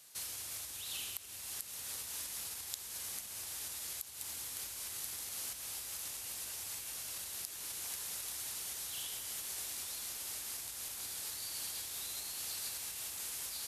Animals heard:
American Goldfinch, Eastern Wood-Pewee, Red-eyed Vireo